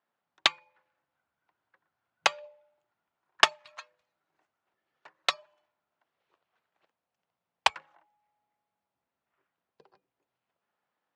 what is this
Hitting a broken metal Kitchenaid pasta maker with a sledge-axe.
junkwham, hitpastamaker, thud, impact, metal